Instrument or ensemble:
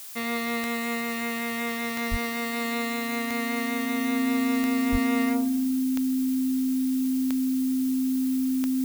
cello